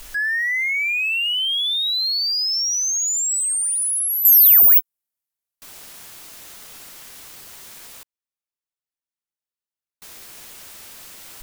This is the original sound played out through the speakers in all the IR recordings in this pack, use this to deconvolve with the other recordings (they should be all synced up). This was made for the Waves IR-1 Plugin but it can be used with other programs.
Happy Deconvolving!
Impulse-Response, IR, IR-1, IR-Sweep